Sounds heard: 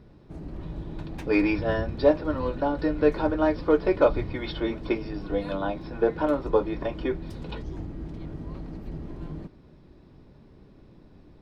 fixed-wing aircraft and airplane, aircraft, vehicle